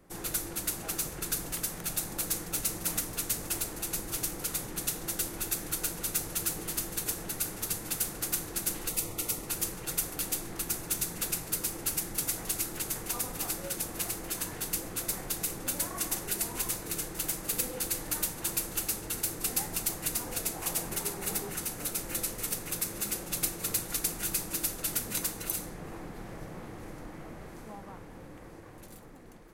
Ama Temple Ceremony with Omikuji
Field Recording for the Digital Audio Recording and Production Systems at the University of Saint Joseph - Macao, China.
The Students conducting the recording session were: Christy, Yan, Susana, Katrina, David.